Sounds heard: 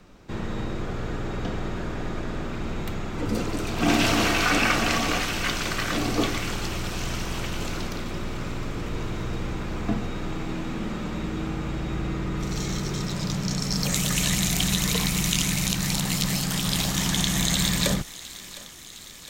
running water, toilet flushing